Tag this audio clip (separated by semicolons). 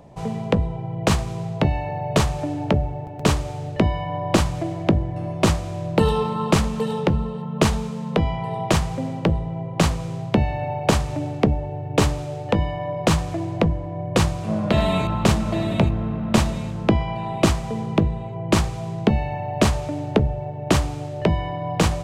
techno; loop; 110bpm; original; electronic; rave; effect; snare; music; voice; fx; house; synth; Vintage; electro; panning; pan; sound; club; dance; kick; trance; beat